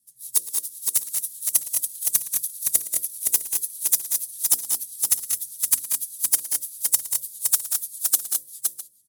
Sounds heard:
rattle (instrument), percussion, musical instrument, music